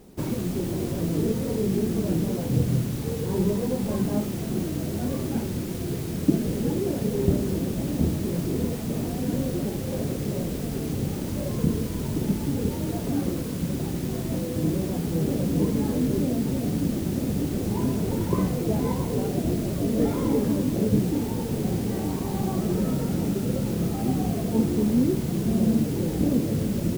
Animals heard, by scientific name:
Eugryllodes pipiens